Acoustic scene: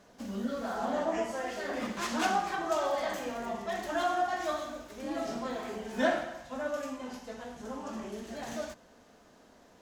crowded indoor